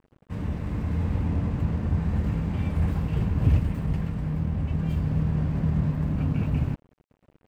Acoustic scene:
bus